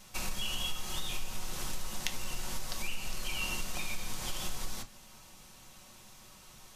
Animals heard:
American Robin